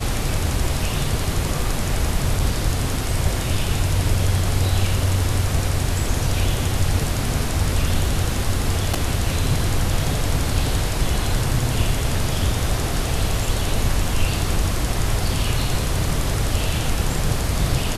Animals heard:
Red-eyed Vireo